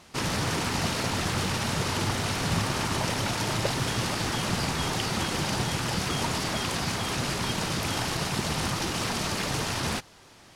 03.River-Nevis-Rapids
Sound of the waterfall and rapids on river Nevis.
waterfall, river, water